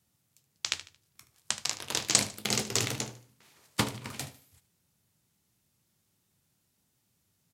Suction cups coming off in the bath. Please write in the comments where you used this sound. Thanks!